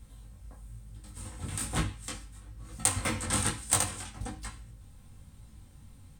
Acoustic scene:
kitchen